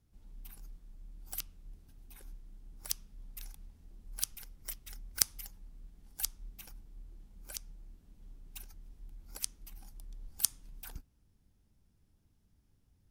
Several scissor cuts
cutting, Scissors, slice, cut